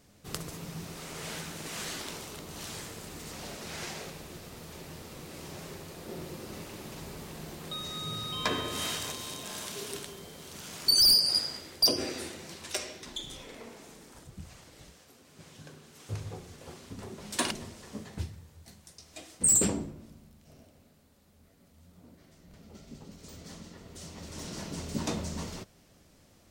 Elevator-ride
I'm locking my door, trying to find the keys with one hand ain't easy. Calling the elevator, it arrives with a ding dong synthetic bell and a muffed announcement from the speaker-voice that it is at level 6 (my floor). I get in through a squeeky door, and activate the button for a ride down to the lowest floor, the speaker voice says "Entrén".
Recorded at Lingvägen 177, Hökarängen, Stockholm., Sweden. It is a house where blind and sight impaired people (like me) live. This is a mono recording, recorded with the app TapeMachine on my Samsung Galaxy Spica android phone.
chimes, chinks, dingdong, door, elevator, field-recording, keys, lock, rattles, speaker-voice, squeek, tinks